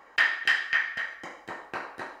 two pieces of wood
impact, wood